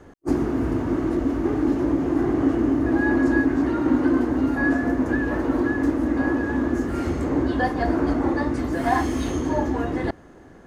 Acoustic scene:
subway